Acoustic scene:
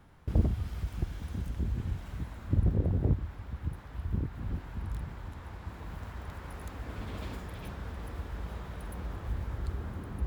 residential area